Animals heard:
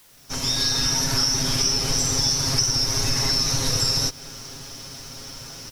Piratic Flycatcher, Thrush-like Wren, unidentified bird